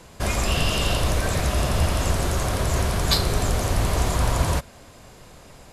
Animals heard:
Red-winged Blackbird